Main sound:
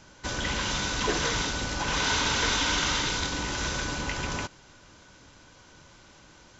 pump